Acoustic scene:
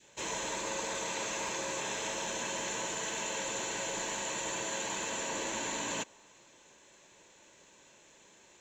car